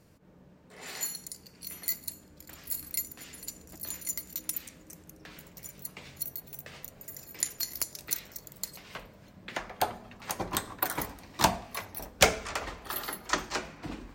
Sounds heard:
door open close, footsteps, keychain